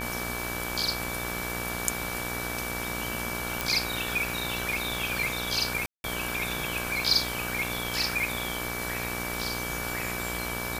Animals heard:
White-browed Robin-Chat